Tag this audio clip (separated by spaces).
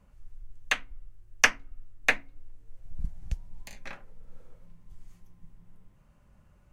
glass currency tools coins metallic tapping metal screwdriver foley thumps